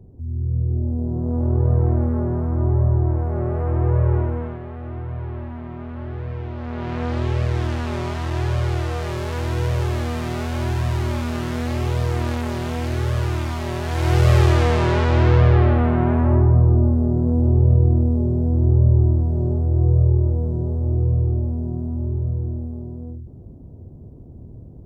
BflatEflat-PulseLong
Pulse made on Roland Juno-60 Synthesizer
80s, effect, Juno-60, pulse, sci-fi, synth